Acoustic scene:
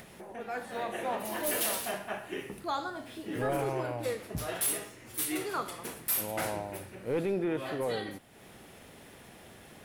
crowded indoor